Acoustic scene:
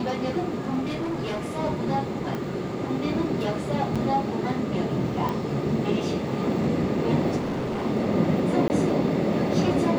subway